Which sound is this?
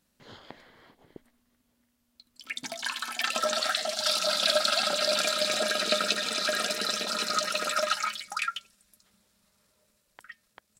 The sound of someone peeing into a toilet bowl
bathroom, pee, peeing, toilet, urination, urine, washroom